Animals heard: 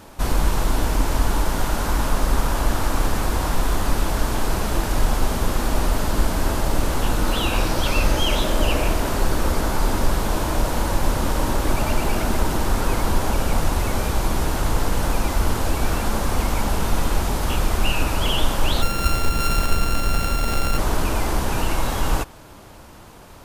American Robin, Black-throated Blue Warbler, Scarlet Tanager, Wood Thrush